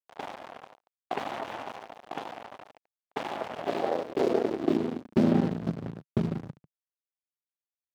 Recorded in stereo on a Boss BR-8. MIDI guitar played through a Roland GR-33 guitar synthesizer. Original sound design.
dark, ethnic, film, guitar, midi-guitar, percussion, synthsized